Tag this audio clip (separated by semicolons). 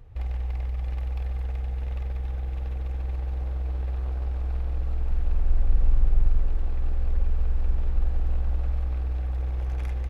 fan; flow; motor; old; rotor; wind